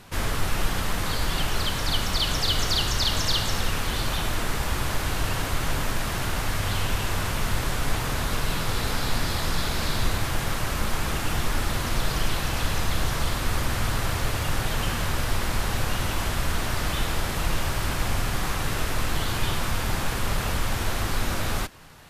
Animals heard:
Ovenbird, Red-eyed Vireo